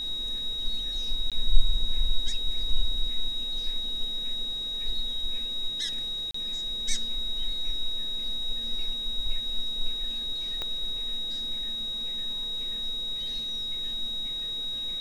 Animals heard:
Erckel's Francolin, Hawaii Amakihi